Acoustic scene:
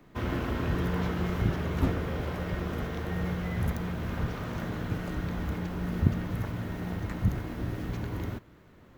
residential area